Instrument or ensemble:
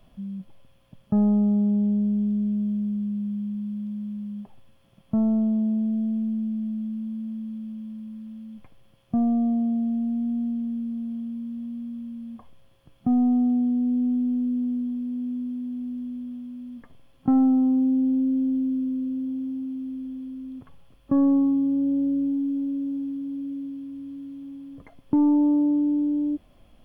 electric guitar